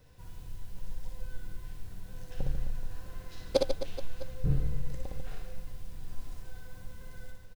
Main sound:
mosquito